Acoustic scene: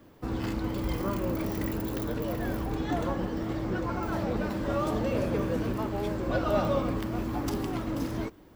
park